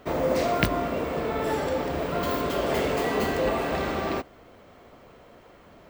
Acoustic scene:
restaurant